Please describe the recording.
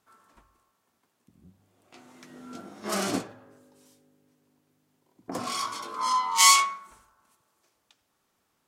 creaking dishwasher 3
My dishwasher's door is really creaking... Sounded very interesting to me.
Creak, squeak, Creaking